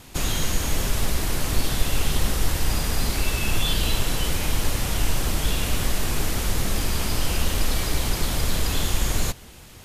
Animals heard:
Black-and-white Warbler, Black-throated Green Warbler, Hermit Thrush, Ovenbird, Red-eyed Vireo